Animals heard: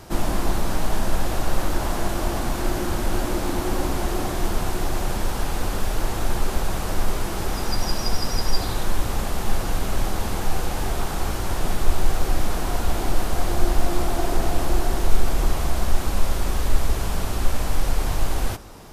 Yellow-rumped Warbler